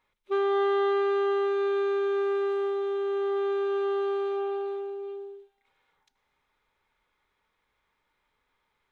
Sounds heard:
wind instrument and woodwind instrument, musical instrument, music